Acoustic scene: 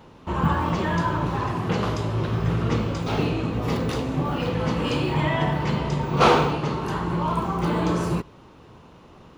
cafe